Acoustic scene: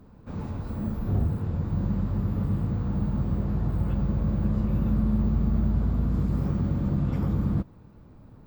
bus